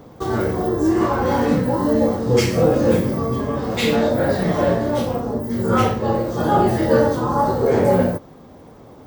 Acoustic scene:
crowded indoor